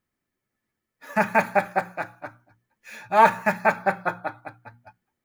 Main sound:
laughter